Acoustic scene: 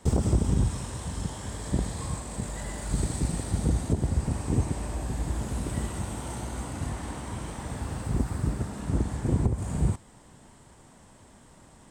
street